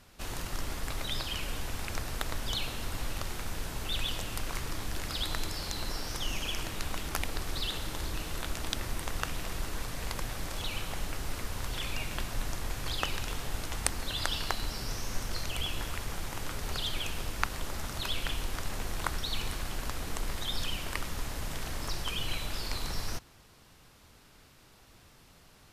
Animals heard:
Black-throated Blue Warbler, Red-eyed Vireo